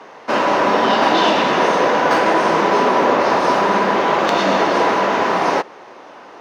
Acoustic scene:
crowded indoor